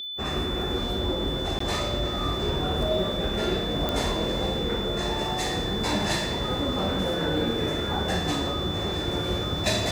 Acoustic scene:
crowded indoor